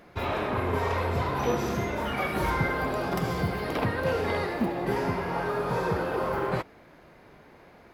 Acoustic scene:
crowded indoor